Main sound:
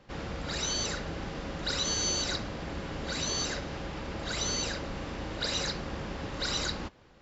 slide rail